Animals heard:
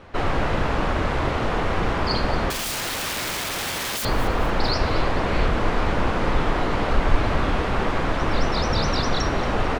Dusky Flycatcher, MacGillivray's Warbler